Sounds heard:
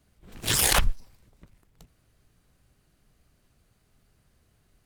tearing